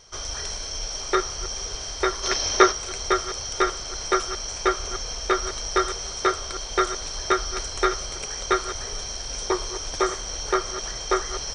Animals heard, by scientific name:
Boana faber, Leptodactylus notoaktites